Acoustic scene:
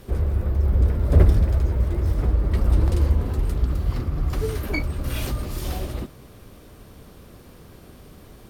bus